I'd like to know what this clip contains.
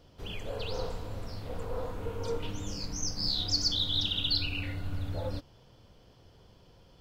country rural village in mountains birds and distant rooster barking dogs and light traffic Peru, South America
America, country, dogs, mountain, Peru, village